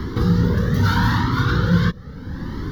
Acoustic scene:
cafe